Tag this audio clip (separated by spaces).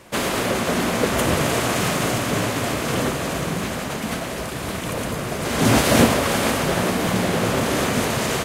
ambient beach breaking-waves coast coastal crashing lapping ocean relaxing rocks sea sea-shore seashore seaside shore splashes splashing tide wave waves